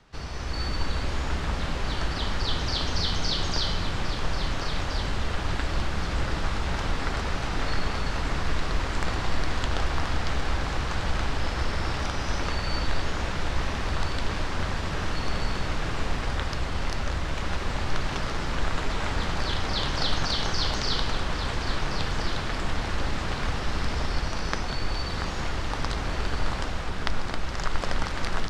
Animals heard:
Black-throated Green Warbler, Ovenbird